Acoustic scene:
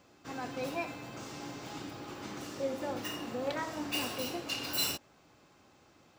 restaurant